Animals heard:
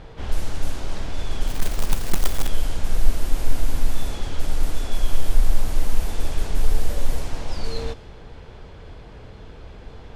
Black-throated Blue Warbler, Blue Jay